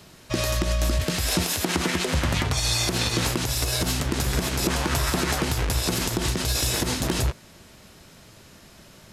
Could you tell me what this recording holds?
Little slice of heavy dnb "music", using a few drumloops I uploaded earlier.
Totally overprocessed and stressful...but...somehow I like it.
beat, hard, 160bpm, bass, distortion, loudness, dnb, mayhem, drumnbass